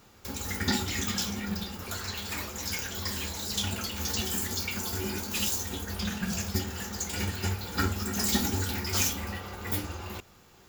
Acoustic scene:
restroom